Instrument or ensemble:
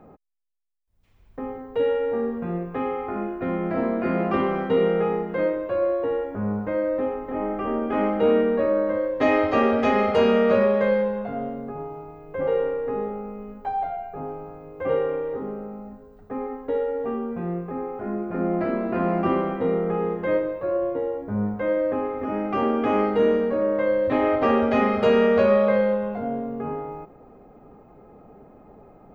solo piano